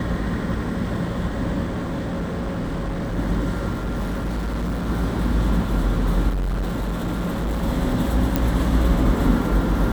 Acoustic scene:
residential area